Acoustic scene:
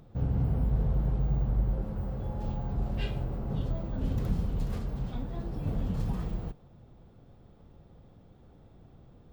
bus